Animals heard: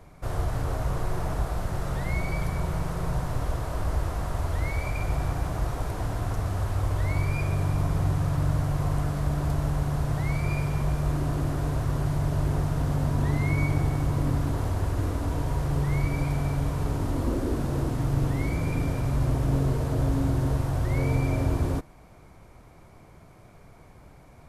Great Crested Flycatcher